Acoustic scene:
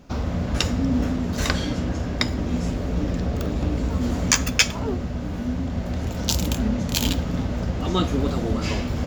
restaurant